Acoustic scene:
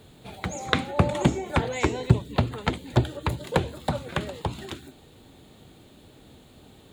park